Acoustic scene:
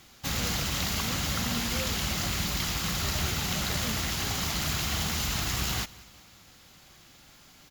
park